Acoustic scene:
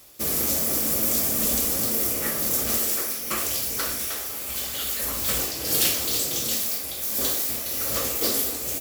restroom